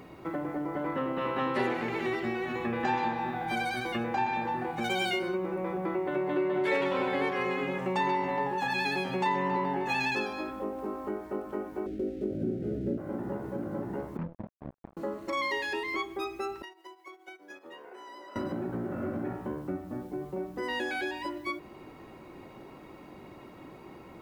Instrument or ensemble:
accompanied violin